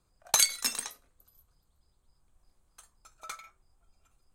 Bottle Smash FF214
1 quick bottle crash, tingle, hammer, extended late glass movement.
falling-glass, medium-pitch, bottle-smash